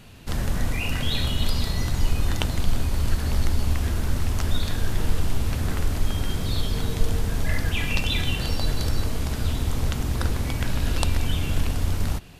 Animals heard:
Blue-headed Vireo, Hermit Thrush, Red-winged Blackbird, Swainson's Thrush, Yellow-rumped Warbler